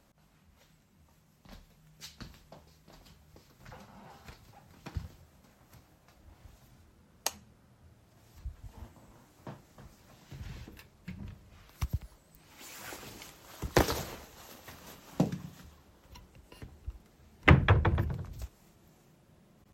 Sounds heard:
footsteps, light switch, wardrobe drawer open close